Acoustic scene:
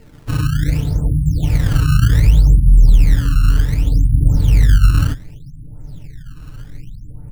bus